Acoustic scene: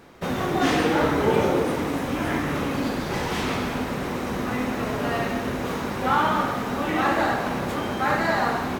subway station